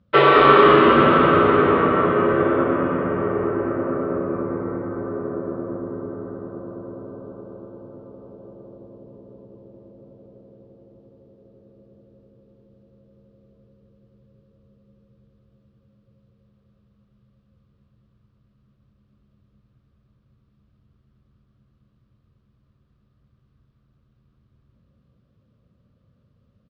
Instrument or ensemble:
gong